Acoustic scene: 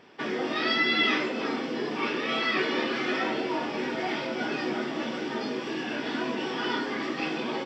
park